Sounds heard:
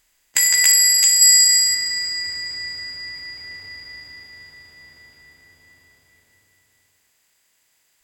door, bell, domestic sounds and home sounds